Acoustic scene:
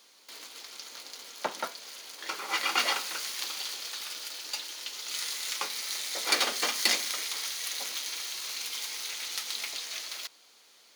kitchen